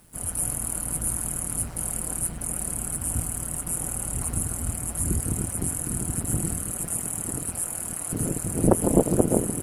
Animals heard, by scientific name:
Atrapsalta furcilla